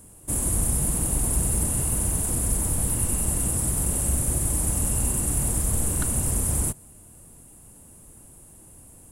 This sample was recorded at schafberg by vienna in the night.